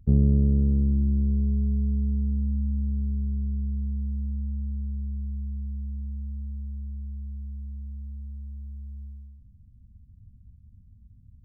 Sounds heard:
bass guitar, guitar, plucked string instrument, musical instrument, music